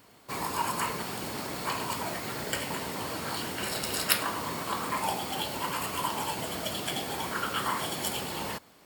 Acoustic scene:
restroom